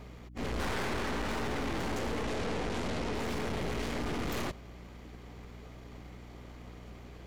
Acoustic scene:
subway station